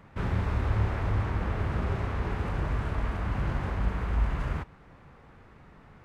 Highway Far Perspective
Cars, Far, Highway, Motorway, Perspective, Road, traffic